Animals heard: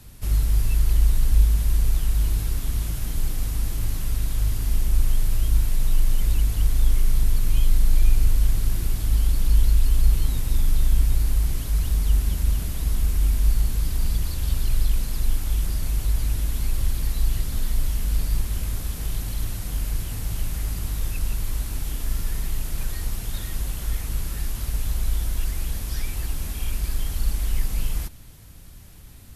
Erckel's Francolin, Hawaii Amakihi, Red-billed Leiothrix